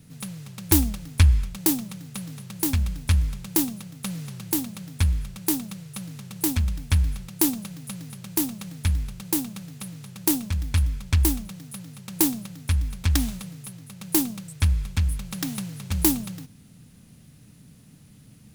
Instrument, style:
drum kit, rock